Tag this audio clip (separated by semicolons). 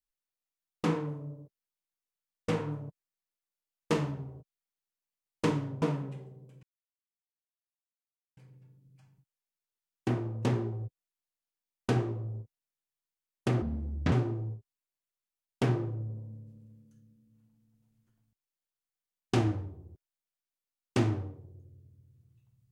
tomtom; tom